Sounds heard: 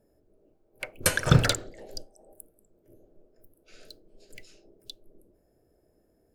drip, liquid